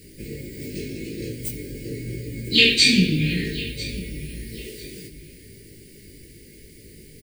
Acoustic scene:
elevator